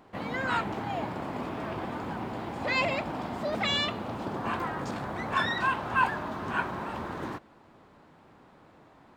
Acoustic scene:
residential area